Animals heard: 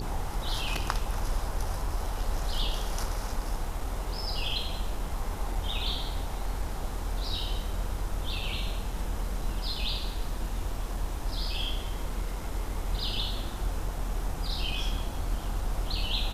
Eastern Wood pewee, Red-eyed Vireo